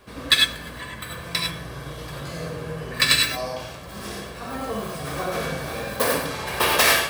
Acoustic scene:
crowded indoor